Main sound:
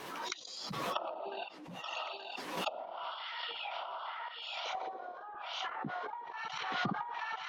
sigh